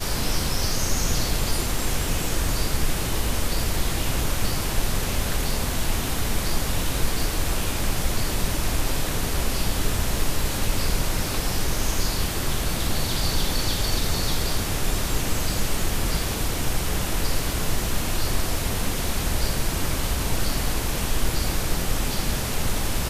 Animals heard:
Blackburnian Warbler, Least Flycatcher, Northern Parula, Ovenbird